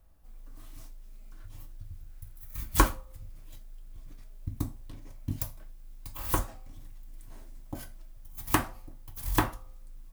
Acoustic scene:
kitchen